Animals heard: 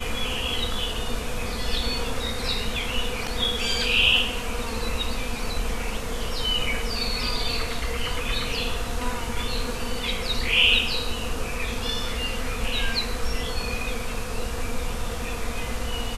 Apapane, Hawaii Amakihi, Iiwi